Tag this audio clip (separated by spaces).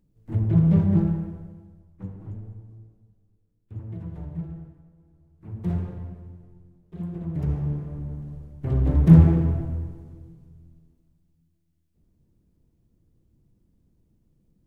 cinematic orchestra strings pizzicato viola orchestral ensemble classic